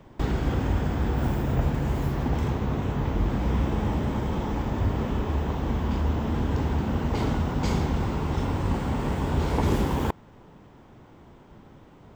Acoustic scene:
residential area